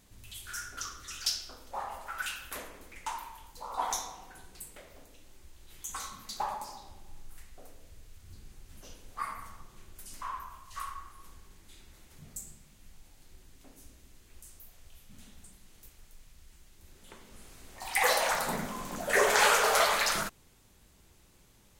Walking In A Flooded Mine
A stereo field-recording of wading into a partially flooded mine.Sony PCM-M10